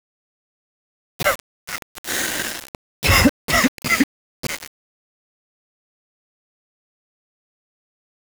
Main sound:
cough